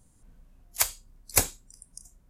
Simple, single sound of igniting the flint lighter.
cigarette, flint, ignition, lighter, smoking, spark